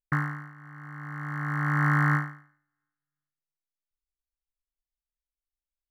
This is one of a multisapled pack.
The samples are every semitone for 2 octaves.
tech, noise, pad